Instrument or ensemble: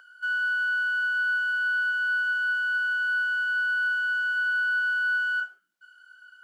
renaissance organ